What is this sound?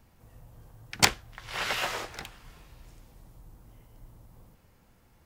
Modern Front Door Inside and Outside DonFX
Modern Front Door open and closed, from inside ad outside perspectives.